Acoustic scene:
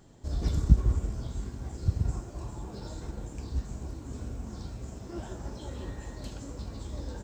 residential area